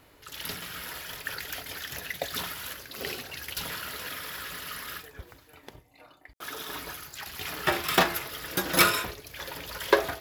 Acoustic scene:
kitchen